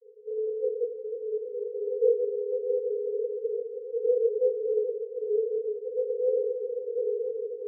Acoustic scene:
cafe